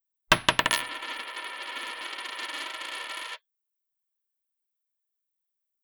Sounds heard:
coin (dropping), domestic sounds and home sounds